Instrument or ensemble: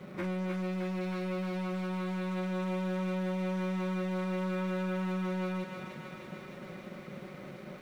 cello